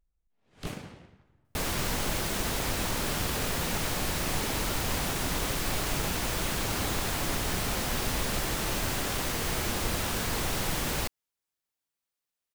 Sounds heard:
boom, explosion